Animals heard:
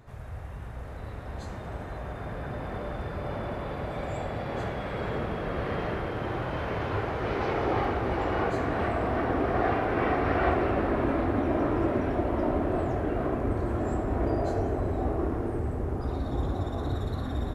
Hairy Woodpecker